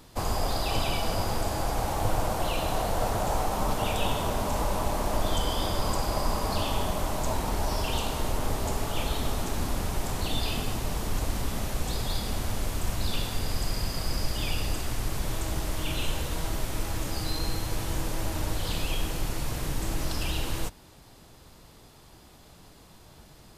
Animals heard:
Broad-winged Hawk, Pine Warbler, Red-eyed Vireo